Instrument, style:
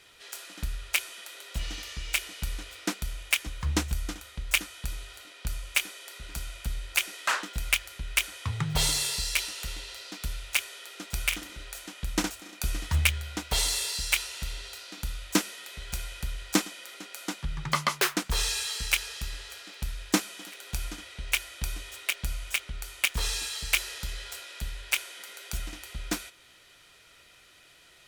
drum kit, funk